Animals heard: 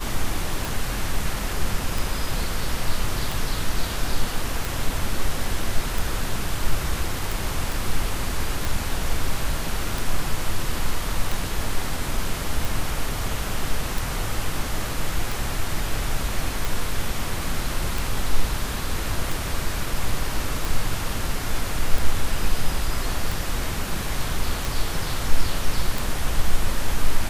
Black-throated Green Warbler, Ovenbird